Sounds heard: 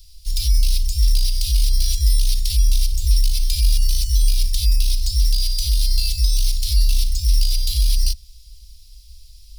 drum kit, percussion, musical instrument, music